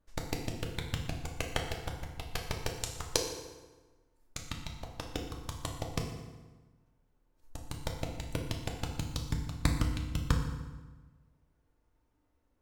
excited fast clapping
fast excited clapping